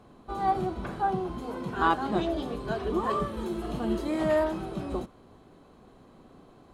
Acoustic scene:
restaurant